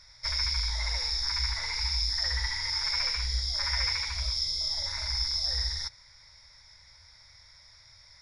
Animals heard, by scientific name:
Boana albopunctata, Boana lundii, Physalaemus cuvieri